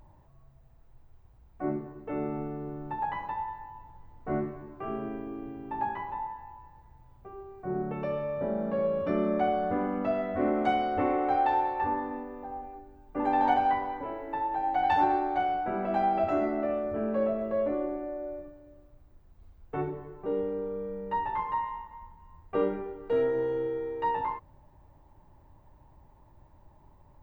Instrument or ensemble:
solo piano